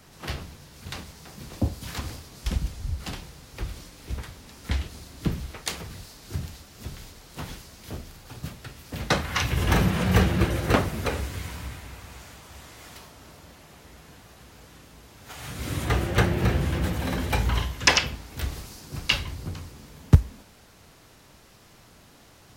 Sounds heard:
footsteps, wardrobe drawer open close